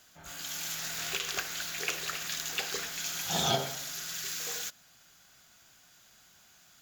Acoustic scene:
restroom